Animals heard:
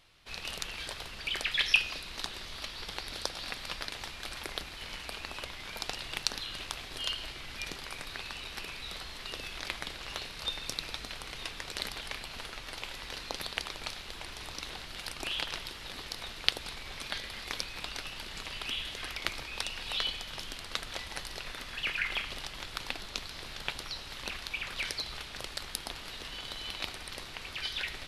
Hawaii Amakihi, Iiwi, Omao, Red-billed Leiothrix